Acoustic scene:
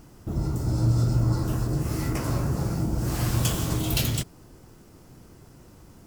elevator